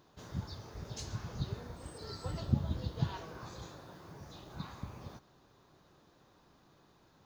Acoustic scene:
residential area